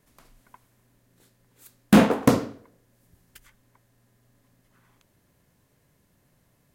So i took a book and dropped it on the wooden floor